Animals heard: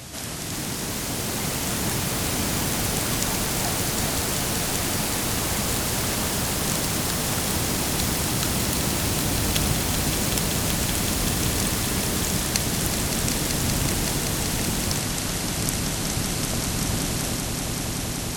Hawaiian Petrel